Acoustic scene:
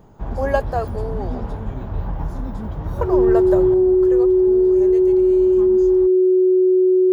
car